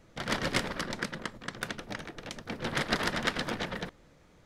flag flap 1
Flag flapping in the wind
flag, flapping, wind